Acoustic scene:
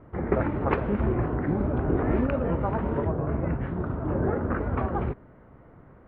park